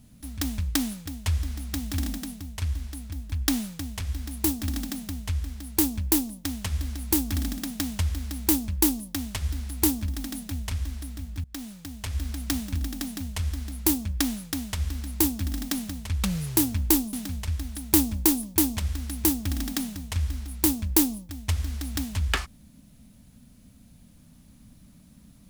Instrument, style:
drum kit, latin